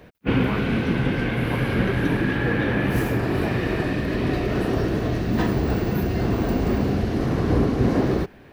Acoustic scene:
subway